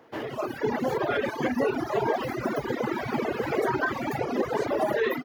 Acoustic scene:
subway station